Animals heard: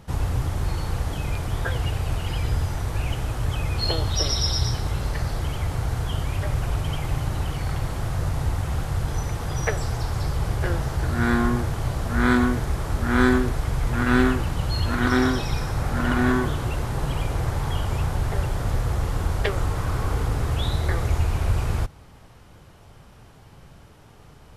American Robin, Eastern Towhee, Song Sparrow